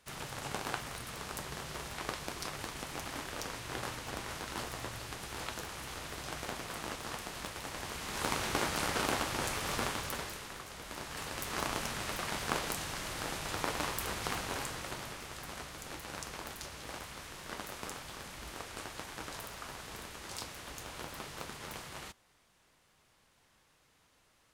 Under the Awning, Light Rain
Late afternoon. Sitting under an awning in my Long Island, NY backyard listening to rain. Recorded with a Zoom H1n.